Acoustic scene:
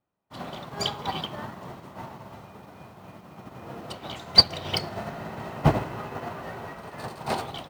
residential area